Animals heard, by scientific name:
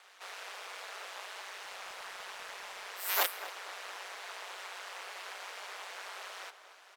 Poecilimon hoelzeli